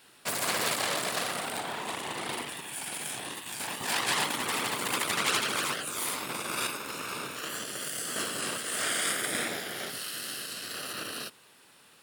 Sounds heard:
fire